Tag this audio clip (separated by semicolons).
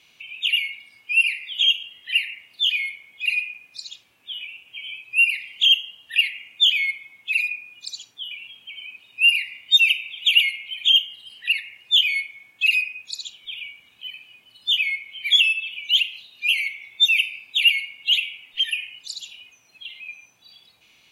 bird; bird-call; Bird-song; cardinal; spring-sounds